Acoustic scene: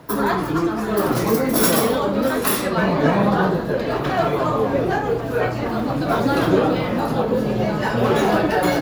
restaurant